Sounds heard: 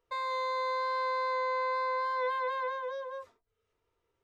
wind instrument and woodwind instrument, musical instrument, music